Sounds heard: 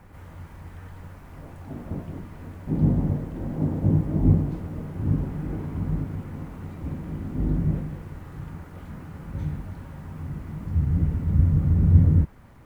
thunder, thunderstorm